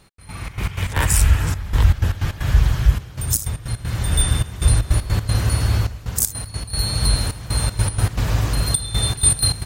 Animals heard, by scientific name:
Chorthippus brunneus